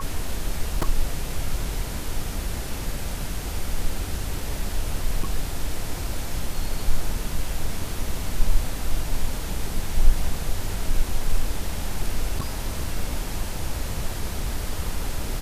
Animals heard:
Black-throated Green Warbler